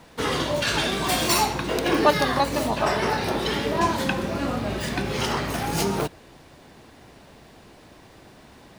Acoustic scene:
restaurant